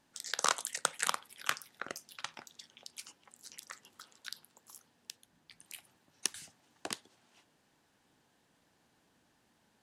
perro comiendo galletas.
Dog eating cookies
comiendo, dog, eat, perro